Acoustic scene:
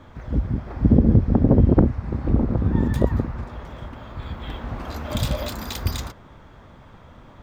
residential area